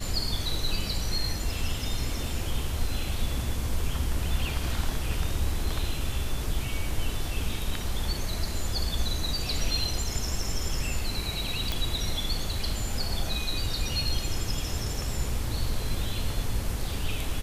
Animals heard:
Black-capped Chickadee, Eastern Wood pewee, Hermit Thrush, Red-eyed Vireo, Winter Wren